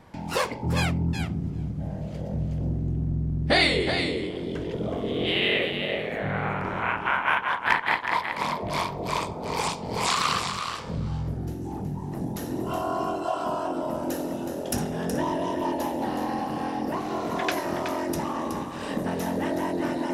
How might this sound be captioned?
Weird Session Track1
This is how a band rehearsal sounds through a ring modulator....
crazy, fx, modulator, people, ring, weird